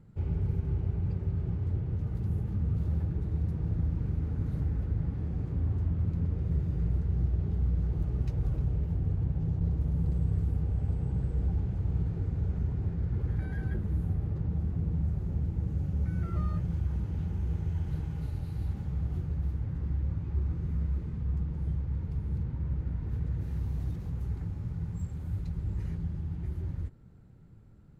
This is the recording I made while traveling in a bus in 500t. 500t is one of the longest bus routs in İstanbul.